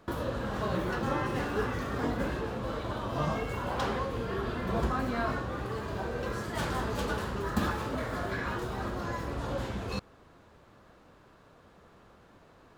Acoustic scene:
cafe